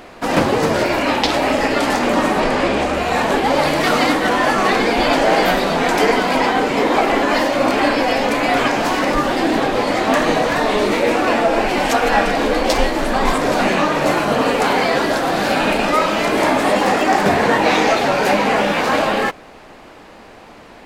crowd int medium busy activity spanish voices municipal building waiting room hall1 Oaxaca, Mexico
spanish, Mexico, busy, voices, municipal, crowd, waiting, activity, room, medium, hall, Oaxaca, building, int